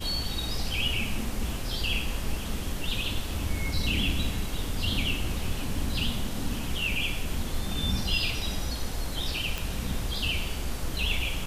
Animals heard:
Hermit Thrush, Red-eyed Vireo